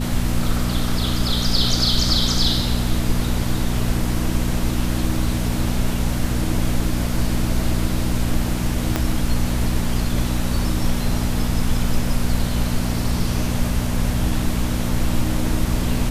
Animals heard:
Ovenbird, Winter Wren